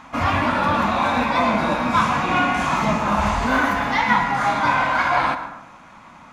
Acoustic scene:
crowded indoor